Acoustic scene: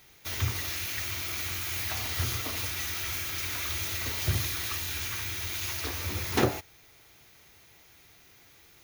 kitchen